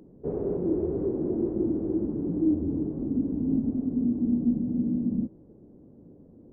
ELECTRONIC-NOISE-filtered-glitch-wall-of-sound04
While outputting a file of sound effects, I ended up with a severely corrupted file. Playback results include incessant shrieking and slight pitch alterations. To create more variety, I used a lowpass filter and long reverb.
electro, brown-noise, pink-noise, filter, digital, glitch, noise, lo-fi, experimental, saturation, sweep, processed, overdrive, electronic, overdriven, white-noise, reverb, block, saturated, distortion